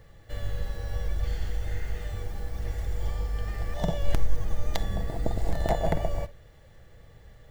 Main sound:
mosquito